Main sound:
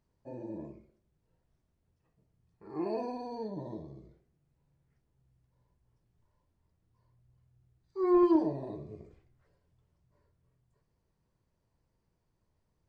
dog bark